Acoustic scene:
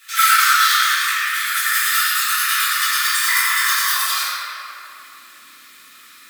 restroom